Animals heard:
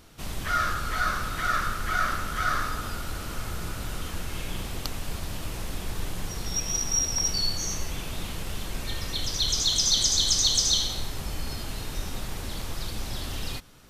American Crow, Black-throated Green Warbler, Ovenbird